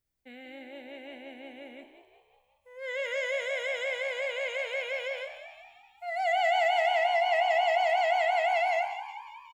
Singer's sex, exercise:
female, long tones